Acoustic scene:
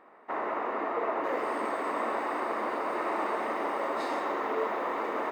street